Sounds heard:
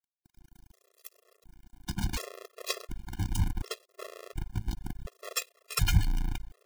keys jangling, domestic sounds and home sounds